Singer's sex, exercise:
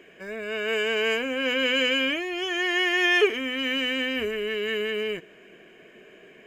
male, arpeggios